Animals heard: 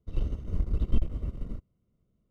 Black-throated Blue Warbler, Red-eyed Vireo